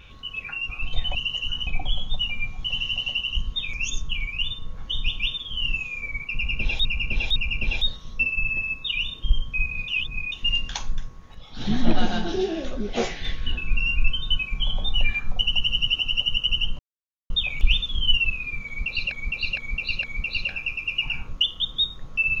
Sound from a little music box with a mechanical bird in a public exhibition.